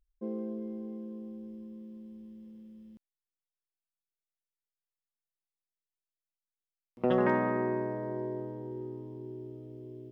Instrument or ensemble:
electric guitar